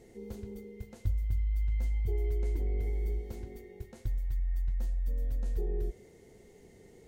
Sample I made in Ableton. It was going to be a song, but I erased the files so it sits as is.
I don't need any props, but if you use it, I'd love to see what you used it for! :3
-DJ Pembroke
Peaceful, Rhythm, Looped, Trip-Hop, Ambient, Beat, Chill, spatial, Drum, Hip-hop, Relaxing, Loop, Ableton, Smooth